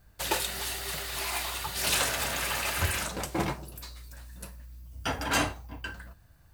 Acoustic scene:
kitchen